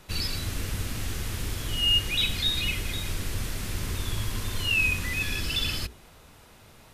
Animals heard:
Hermit Thrush, Orange-crowned Warbler